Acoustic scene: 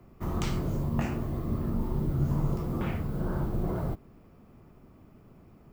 elevator